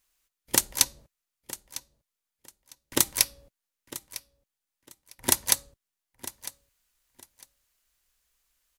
Brownie Hawkeye Camera Shutter
Here is a nice Camera shutter of a Brownie Hawkeye
Click, Release, shutter, Button, film, Camera, Press, Machine